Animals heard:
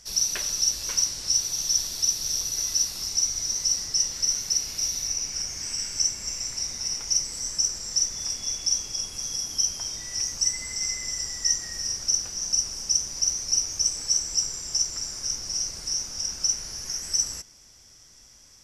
Amazonian Grosbeak, Black-faced Antthrush, Buff-breasted Wren, Cinnamon-throated Woodcreeper, Thrush-like Wren